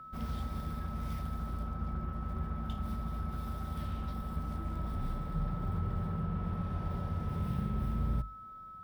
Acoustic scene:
bus